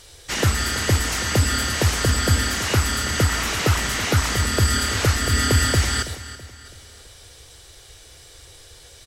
ocea130 08 remix oo1
This is a remix of oceas 8th loop at 130bpm, the samples in this pack were made mostly by running the original loop through a custom plugin i made with synthedit. The general idea of the plugin is to seperate the incoming audio into 8 seperate channels using high-resonance bandpass filters, then run each of the 8 channels through its own special effect including reverb, delay, harmonic generation, ring modulation, modulation of the original signal by the harmonic generation signal out, and another reverb.
ocea, fancy